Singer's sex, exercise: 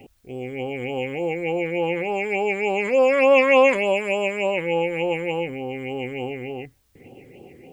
male, arpeggios